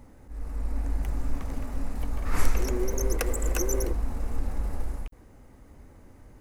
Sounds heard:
printer, mechanisms